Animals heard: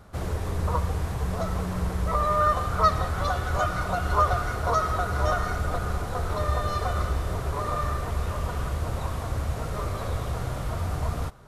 Canada Goose